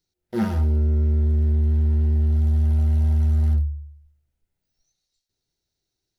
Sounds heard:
musical instrument, music